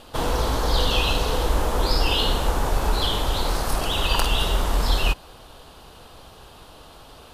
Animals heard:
Ovenbird, Red-eyed Vireo